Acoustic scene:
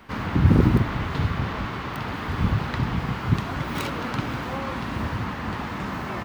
residential area